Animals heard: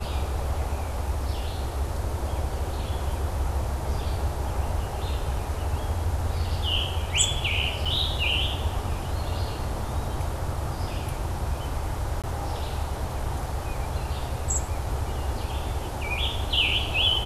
Red-eyed Vireo, Scarlet Tanager, unidentified bird